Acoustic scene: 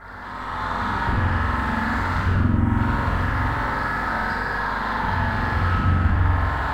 street